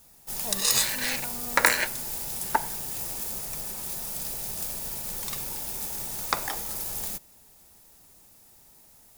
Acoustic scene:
restaurant